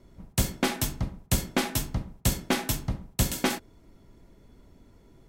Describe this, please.
odd time beat 120bpm-04
odd time beat 120bpm